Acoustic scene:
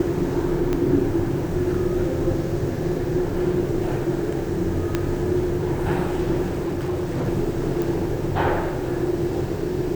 elevator